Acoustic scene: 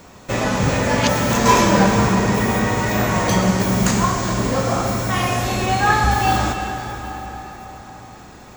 cafe